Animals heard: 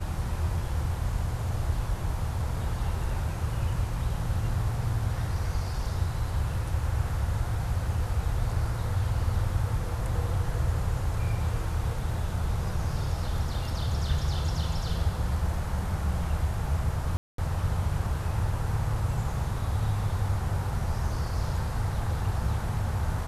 Ovenbird